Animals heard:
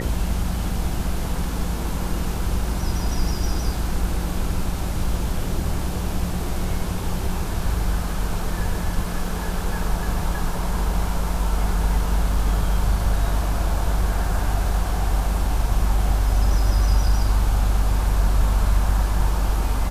Hermit Thrush, Yellow-rumped Warbler